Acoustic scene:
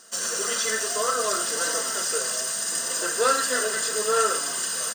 restaurant